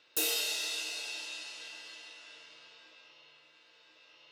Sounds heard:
crash cymbal, cymbal, percussion, musical instrument, music